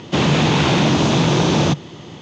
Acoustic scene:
subway